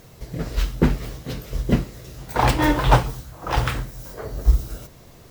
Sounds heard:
footsteps, window open close